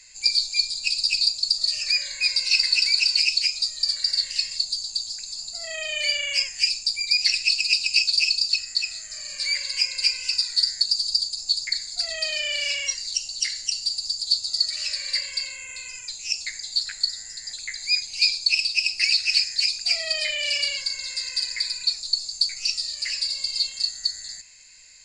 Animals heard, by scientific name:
Dendropsophus minutus, Dendropsophus nanus, Physalaemus albonotatus, Pithecopus azureus